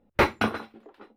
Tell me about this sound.
Break of a Small Part of a Lightbulb that Falls on the Ground
wooden, break, light, bulb, fall, glass, falls, shatter, ground, small, crash, smash, part, light-bulb, wood